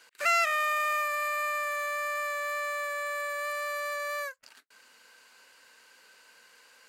Party Pack, Horn Coil 01, Long, 01
Blowing a party horn with a plastic folding coil for a long time. A sound from one of my recent SFX libraries, "Party Pack".
An example of how you might credit is by putting this in the description/credits:
And for more awesome sounds, do please check out the full library or my SFX store.
The sound was recorded using a "Zoom H6 (XY) recorder" and "Rode NTG2" microphone on 7th June 2019.
trumpet, coil, blower, plastic, pack, horns, party, horn